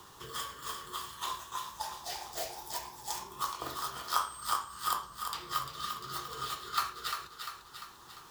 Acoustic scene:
restroom